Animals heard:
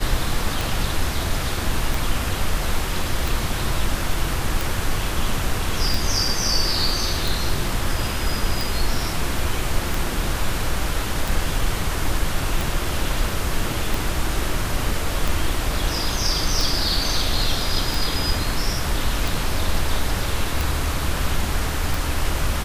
Black-throated Green Warbler, Louisiana Waterthrush, Ovenbird